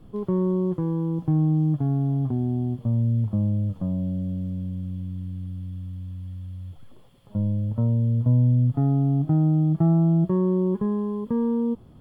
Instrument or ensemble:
electric guitar